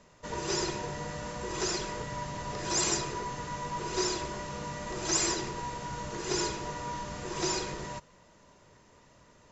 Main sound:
slide rail